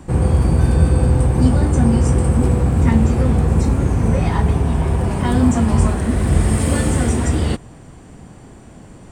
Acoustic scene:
bus